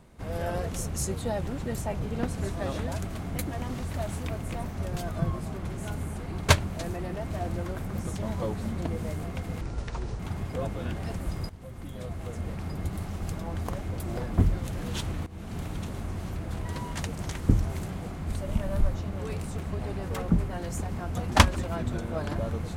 airplane int cabin light calm movement settling preparing for takeoff Montreal, Canada
airplane, cabin, calm, int, light, movement, preparing, settling, takeoff